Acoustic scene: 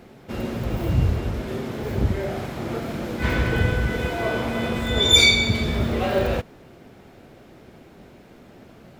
subway station